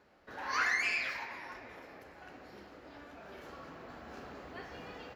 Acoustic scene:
crowded indoor